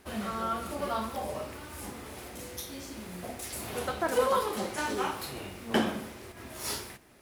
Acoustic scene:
crowded indoor